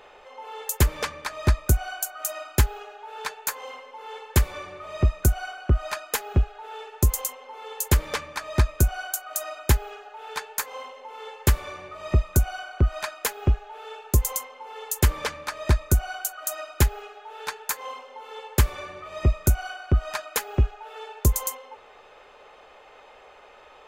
After this I'm going to be making different kinds of music, learning about sampling and making soulful music along with this. Like always this is made in Fl studio. Drum kits: DoubleBeats Hard Trap kit part two and Creativity Drum Kit. VST - Gladiator, Nexus, Direct Wave. 9/24/14 4:51am
cool, disc, drum, unearthly, evil, Trap, dark, bizarre, loops, New, compact, struck, kits, dreamlike, Cluster, Hip-hop, Orchestral, design, Suspense, 2014, group, music, dream, free, edit, vst, telephone